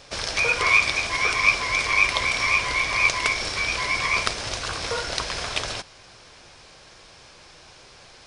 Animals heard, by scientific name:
Boana albomarginata, Boana faber